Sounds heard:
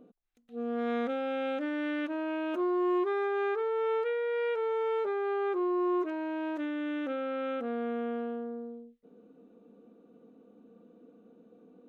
wind instrument and woodwind instrument, musical instrument, music